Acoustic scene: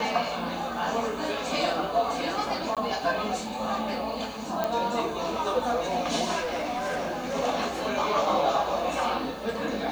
crowded indoor